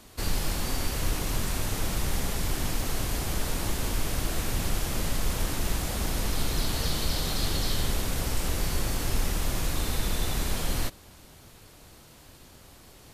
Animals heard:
Ovenbird, Winter Wren